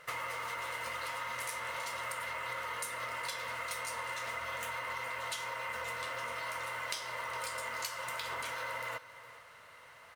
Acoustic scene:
restroom